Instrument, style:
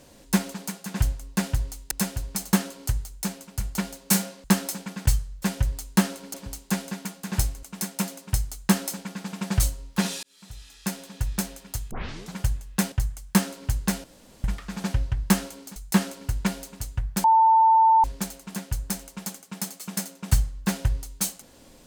drum kit, dance